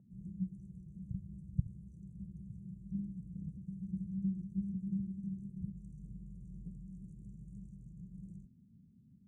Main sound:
rain